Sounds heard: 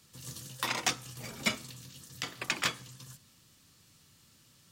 cutlery dishes, running water